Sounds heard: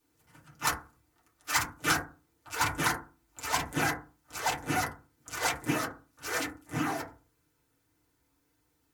zipper (clothing), domestic sounds and home sounds